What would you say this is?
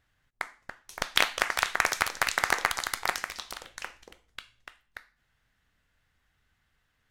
Crowd Clapping 1 1
Clapping, People, Sound, Cheering, Cheer, Clap, Foley, Crows, Person